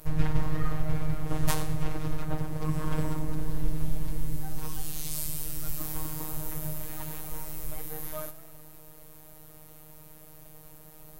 Disney's Big Thunder Mountain Railroad, A
An on-ride recording of Disney's "Big Thunder Mountain Railroad" ride at Disney's "Magic Kingdom". I have cut out all the segments of the ride that had sound designed elements (e.g. bats squeaking in the cave, sounds of goats, and sounds of mining operations etc.). What's left are the mechanical sounds and reactions of the people on the ride.
An example of how you might credit is by putting this in the description/credits:
The sound was recorded using a "H1 Zoom recorder" on 7th August 2017.
big, coaster, disney, mountain, railroad, ride, roller, rollercoaster, thunder